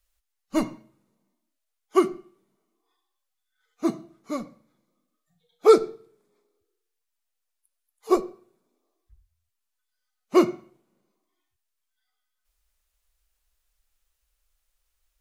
Various vocal grunts of a male fighting, punching or kicking. Could be also used for other sports, or as an effort sound.
Just giving back to the community :)